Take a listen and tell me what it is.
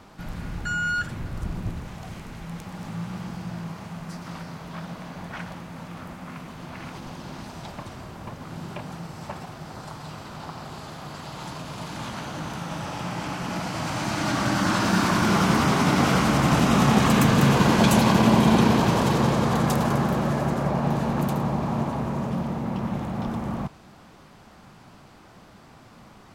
traffic village winter +truck backup beeps and pass by Quaqtaq, Nunavik
traffic, winter, village